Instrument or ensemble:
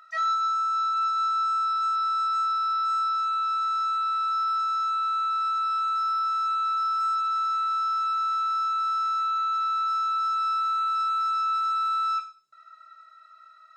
baroque alto recorder